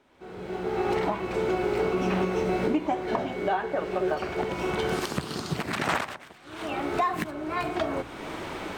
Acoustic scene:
crowded indoor